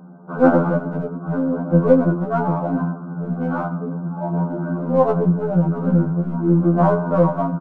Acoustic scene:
restaurant